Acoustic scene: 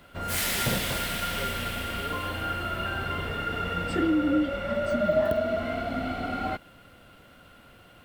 subway